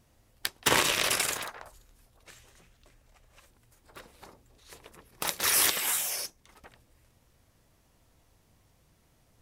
Ripping a piece of paper/rasgando um pedaço de papel
papel, ripping, rasgar, paper, rasgando